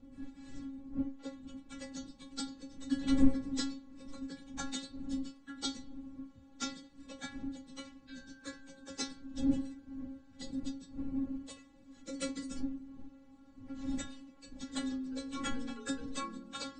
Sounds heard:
keyboard typing, phone ringing